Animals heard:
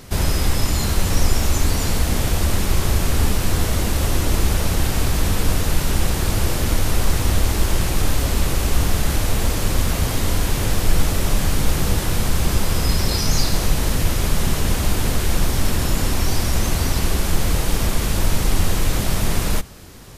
Black-and-white Warbler, Black-throated Green Warbler, Brown Creeper, Magnolia Warbler